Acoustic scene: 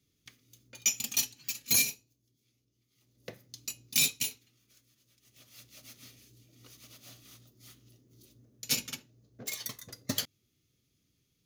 kitchen